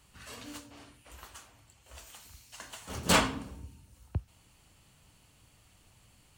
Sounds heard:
cutlery dishes, footsteps, microwave